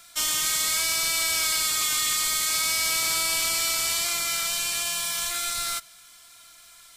I have a particular hose sprayer that, when slightly depressed, oscillates rapidly, producing an extremely loud and extremely annoying sound. A rather unusual sound. Recorded on an H4, internal mics, normalized in Goldwave.